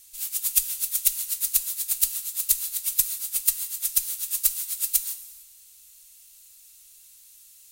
Jerusalema 124 bpm - Shaker - 4 bars
This is part of a set of drums and percussion recordings and loops.
Shaker rhythm loop.
I felt like making my own recording of the drums on the song Jerusalema by Master KG.
rhythm, loop